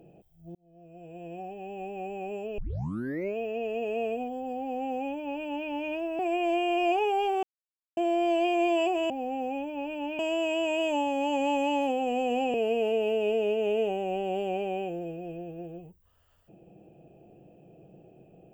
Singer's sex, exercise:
male, scales